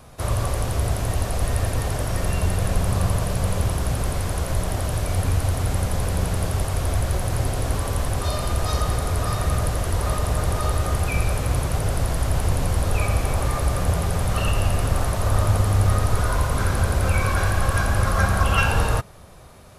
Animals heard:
Baltimore Oriole, Canada Goose